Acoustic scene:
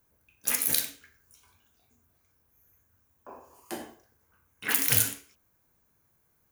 restroom